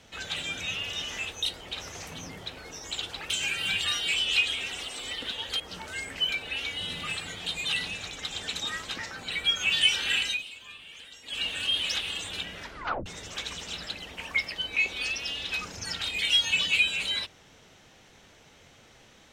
TB1 track05
This recording was done February 27th, 2009, on Sherman Island, California.
sherman-island, blackbirds, california